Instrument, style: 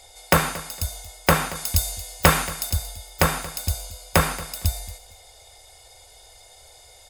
drum kit, rock